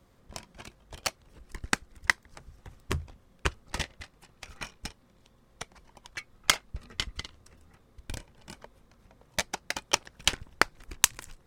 Opening DVD cases, removing the DVD and putting them back. One case is a "double disc" case, with a flimsy plastic disc holder flopping around inside.